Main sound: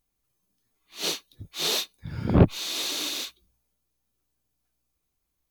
sniff